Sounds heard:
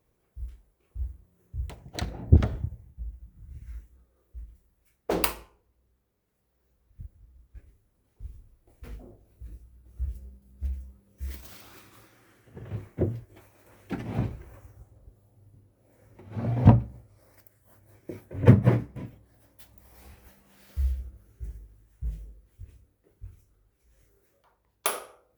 door open close, footsteps, light switch, wardrobe drawer open close